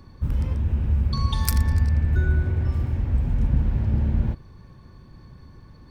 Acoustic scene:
car